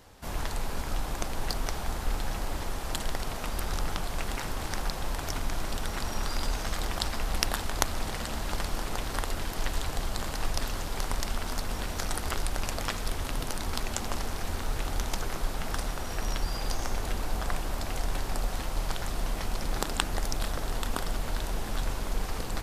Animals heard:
Black-throated Green Warbler